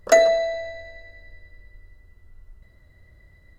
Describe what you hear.
Toy records#22-E4-01
Complete Toy Piano samples. File name gives info: Toy records#02(<-number for filing)-C3(<-place on notes)-01(<-velocity 1-3...sometimes 4).
instrument, toypiano, sample, piano, toys, toy, samples